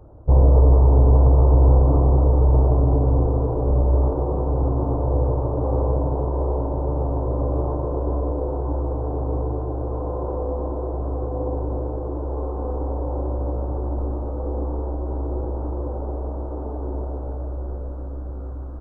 cymbal lo03
A few very strange tracks, from a down-pitched cymbal.
processed, strange, noise, cymbal, low, ambience, scream, horror